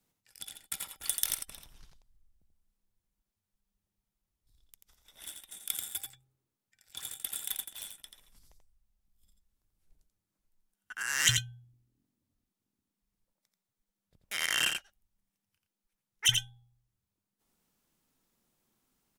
AKG C214 condenser mic, mackie ONYX preamp, AD Cirrus Logic converter. Corking and uncorking of scotch whiskey. Macallan, Lagavulin, Singleton, Scapa, Johnnie Double Black. 20-30cm from mic